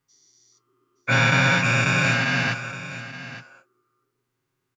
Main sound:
cough